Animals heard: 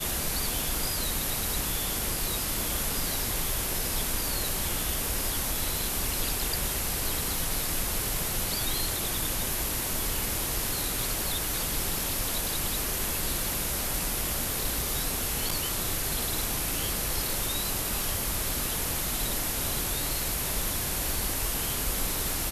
Eurasian Skylark, Hawaii Amakihi